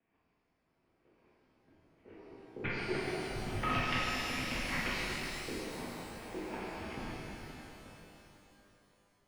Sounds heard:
door open close, footsteps